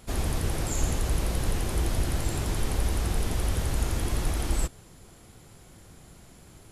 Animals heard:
unidentified bird